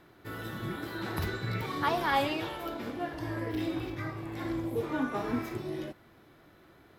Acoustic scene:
crowded indoor